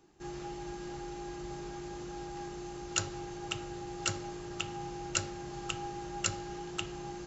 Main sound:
valve